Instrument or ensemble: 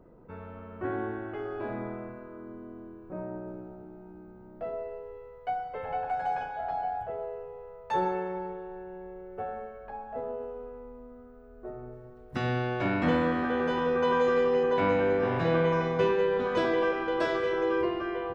solo piano